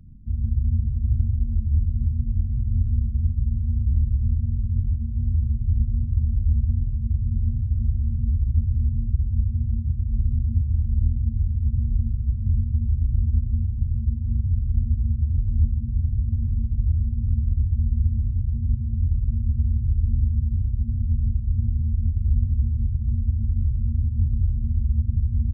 Moving Low Frequencies sound fx.
ambient, atmosphere, creepy, dark, deep, depth, design, dive, diving, effect, frequencies, fx, horror, low, pad, sfx, sound, soundscape, sub, submarine, subwoofer, underwater